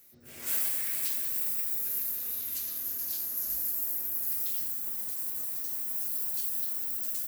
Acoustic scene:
restroom